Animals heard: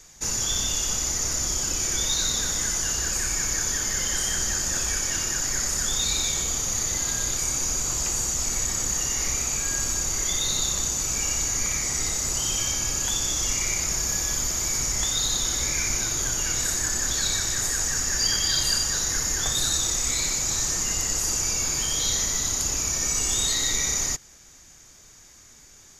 Black-faced Antthrush, Buff-throated Woodcreeper, Hauxwell's Thrush, Little Tinamou, Piratic Flycatcher